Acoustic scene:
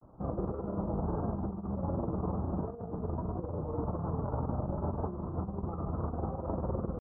cafe